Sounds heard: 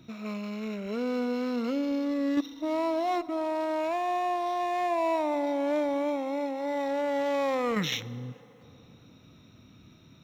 singing, human voice